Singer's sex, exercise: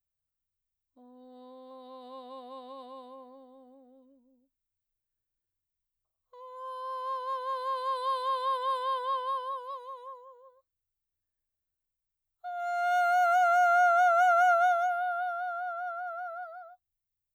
female, long tones